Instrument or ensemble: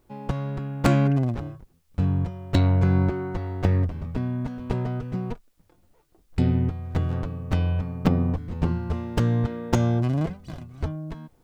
acoustic guitar